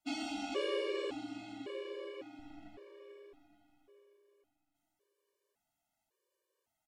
ZildjianKCustom20MediumRideCymbalWash
Zildjian K Custom 20 Inch Medium ride cymbal sampled using stereo PZM overhead mics. The bow and wash samples are meant to be layered to provide different velocity strokes.